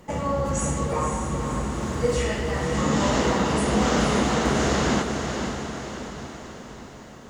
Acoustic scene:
subway station